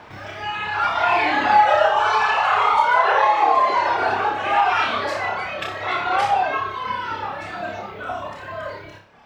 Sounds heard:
cheering, shout, human group actions, human voice